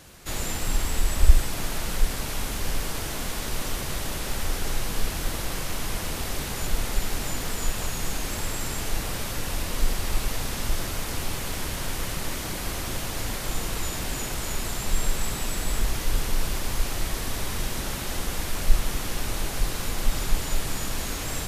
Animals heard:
Golden-crowned Kinglet